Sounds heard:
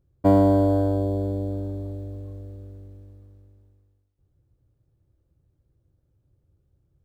acoustic guitar, guitar, plucked string instrument, musical instrument, music